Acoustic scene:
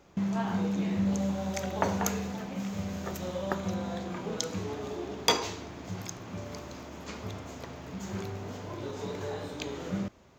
restaurant